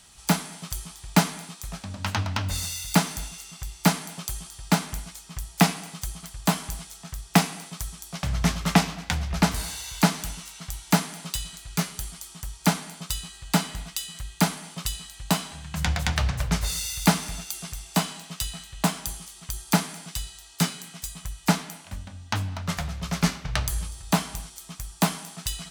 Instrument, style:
drum kit, rock